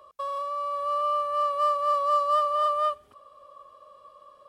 This is Ryan Driver playing the balloon for a recording project.Recorded November 2015 unto an Alesis Adat .